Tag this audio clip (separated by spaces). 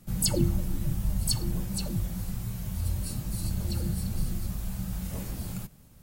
shooting electronic pistol shot war space aggression laser-sound shotgun space-wars gun army laser-shot laser weapon attack military fight star-wars space-invaders